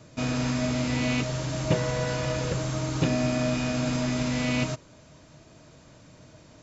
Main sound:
slide rail